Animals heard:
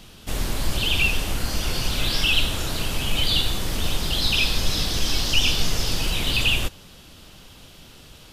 Ovenbird, Red-eyed Vireo